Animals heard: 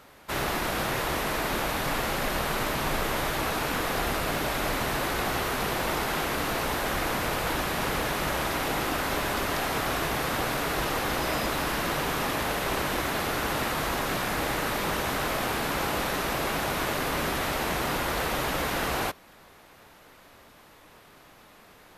White-crowned Sparrow